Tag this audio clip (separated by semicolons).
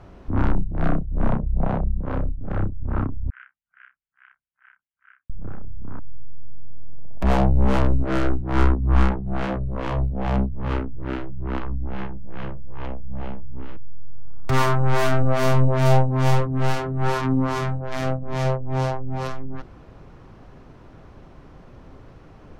bass; synth; lazerbass